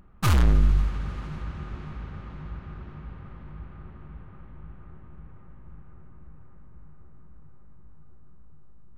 Hardcore boom 1
A deep classic hardcore with a noise head produced with Sonic Charge's MicroTonic VST on a bed of reverb. Kinda hardstyle feeling.